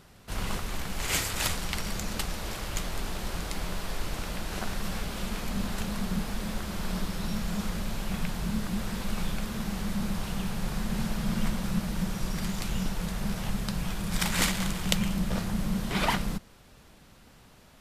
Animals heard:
American Redstart